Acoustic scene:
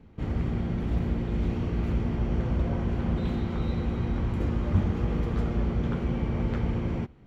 subway station